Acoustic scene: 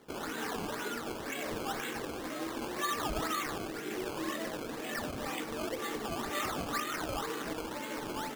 park